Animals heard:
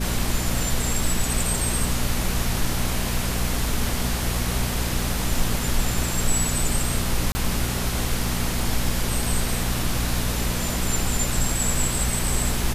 Golden-crowned Kinglet